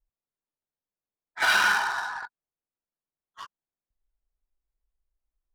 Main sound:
sigh